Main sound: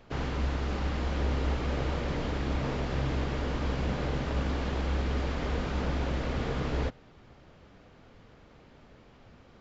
fan